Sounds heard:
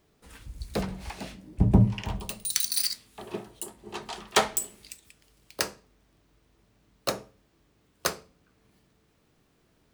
door open close, footsteps, keychain, light switch